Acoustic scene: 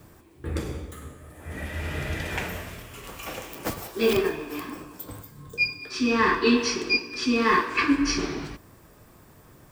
elevator